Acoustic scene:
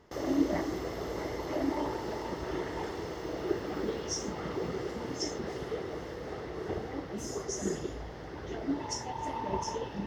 subway